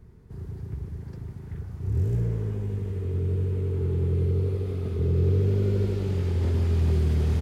01 Renault duster Coming to snow outdoor enginestop
Sound of Renault Duster drive by on snow. Engine stops